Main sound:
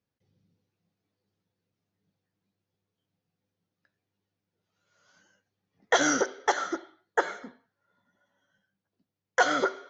cough